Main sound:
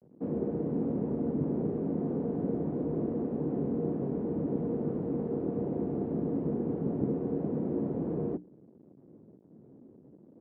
fan